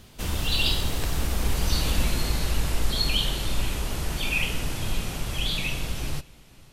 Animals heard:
Black-and-white Warbler, Eastern Wood pewee, Red-eyed Vireo